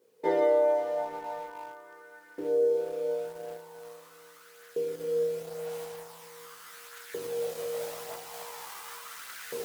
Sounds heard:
strum, guitar, plucked string instrument, musical instrument, music